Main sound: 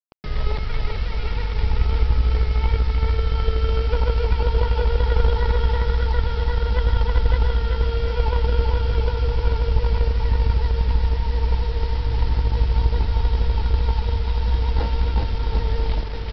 mosquito